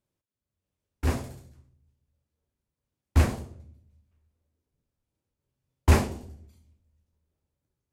Knocking out the door by foot
This sound was recorded during a special door knock for the short film "Painting" on a Zoom H6 recorder (XY capsule) and a Sennheiser ME-2 lavalier microphone
door, down, hard, knock, knocking, out, wooden